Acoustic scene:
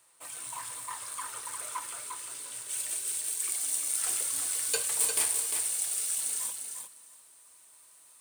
kitchen